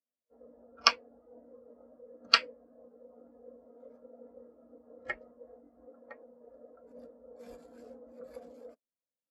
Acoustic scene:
kitchen